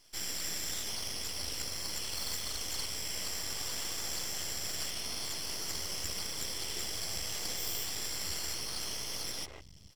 140930 night jungle nature ambience.Chiangmai Thailand. Cicades. Dogs. Roosters (ORTF.SD664+CS3e) 2
ambiance, cicadas, dog, field-recording, nature, rooster, thailand